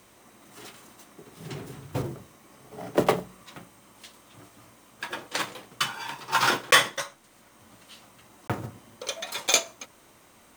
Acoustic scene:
kitchen